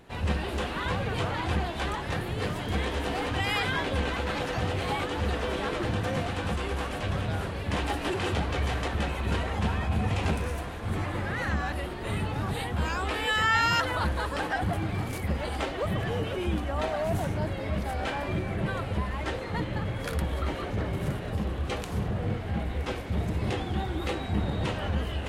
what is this
besaton por la educacion 05 - batucada constante
Besatón por la educación chilena, Plaza de Armas, Santiago de Chile, 6 de Julio 2011.
Batucadas.
armas, batucada, besaton, chile, crowd, de, educacion, estudiantes, plaza, protest, protesta, santiago